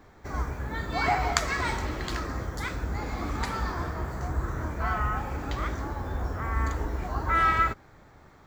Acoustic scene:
park